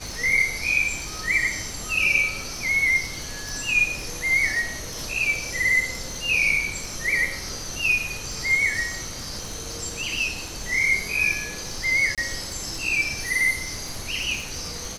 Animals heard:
Black-billed Thrush, Undulated Tinamou